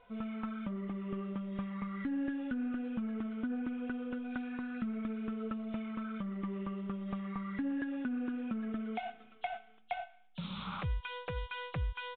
New Step Music
bgm, drop, edm, music, trance